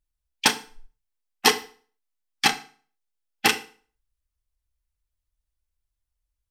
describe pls
Clock Close Mic
A close mic'd tick tock of a clock. Recorded with an NTG2 and H4N, cleaned with RX.
Clock, UI, Tick, Mechanism